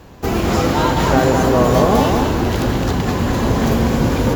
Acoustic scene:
restaurant